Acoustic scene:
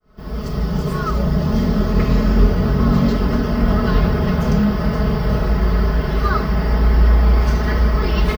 residential area